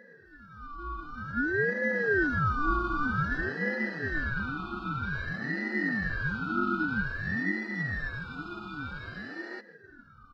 Can use without credit but I'd love to see where it's used so don't be shy to share your work with me!
Made by randomly mashing the high notes on my keyboard and having the reverb all the way up and the dry down. Simple but very effective.